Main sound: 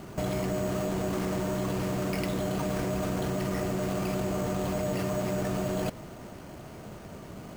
pump